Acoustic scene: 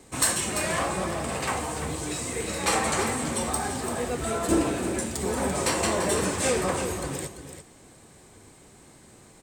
restaurant